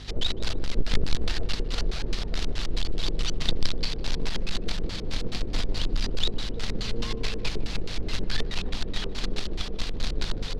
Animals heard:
Chinese Hwamei, Hawaii Amakihi